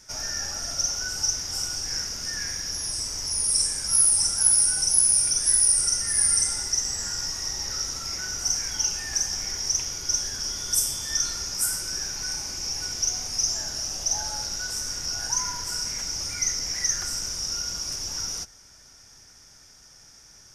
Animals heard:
Black-faced Antthrush, Black-spotted Bare-eye, Dusky-throated Antshrike, Gilded Barbet, Plumbeous Pigeon, Ruddy Pigeon, Screaming Piha, White-throated Toucan